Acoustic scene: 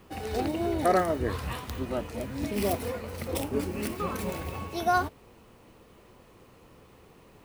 park